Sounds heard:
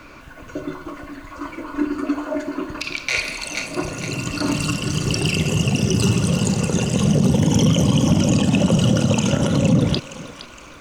sink (filling or washing), domestic sounds and home sounds